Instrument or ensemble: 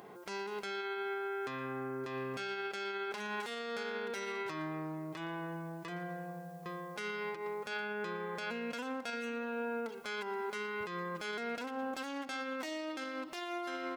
acoustic guitar